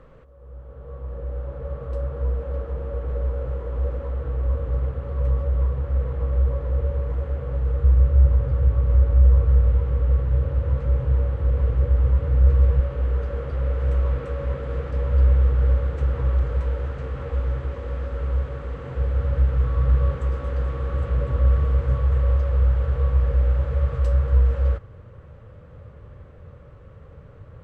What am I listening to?
Outdoors train staition intuitively mastered (I am not a mastering expert) EQed etc.